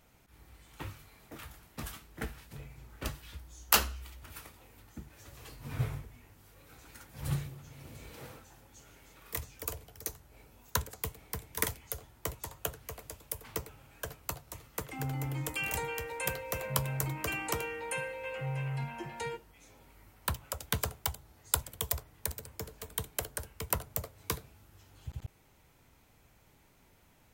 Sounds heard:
footsteps, keyboard typing, light switch, phone ringing, wardrobe drawer open close